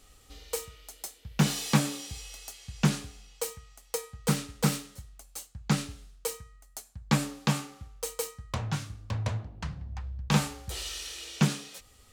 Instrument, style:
drum kit, neworleans